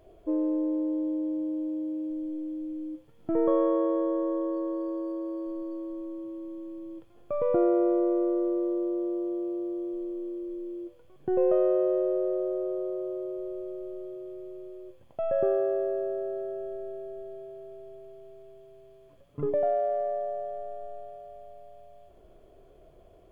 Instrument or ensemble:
electric guitar